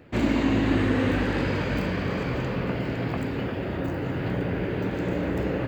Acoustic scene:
street